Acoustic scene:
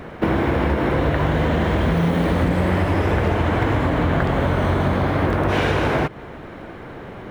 street